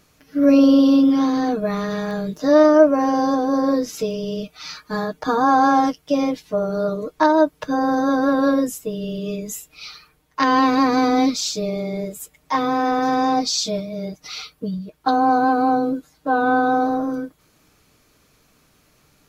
Singing kid
sing, kid